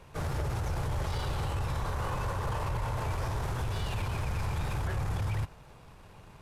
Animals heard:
American Robin, Gray Catbird